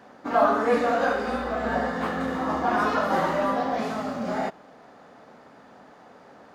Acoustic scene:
crowded indoor